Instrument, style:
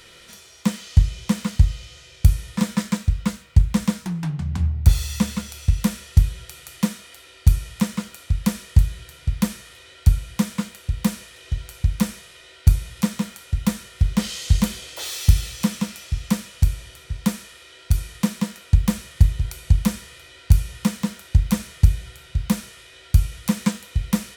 drum kit, rock